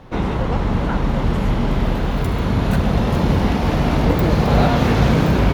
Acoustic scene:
residential area